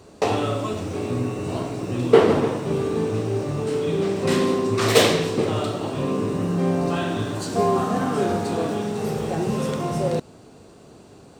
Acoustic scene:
cafe